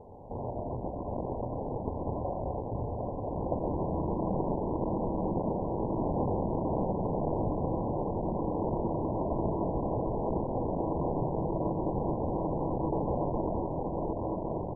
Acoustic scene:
restroom